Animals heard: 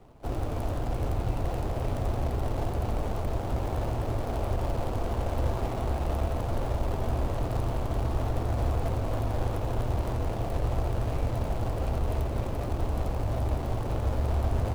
Baltimore Oriole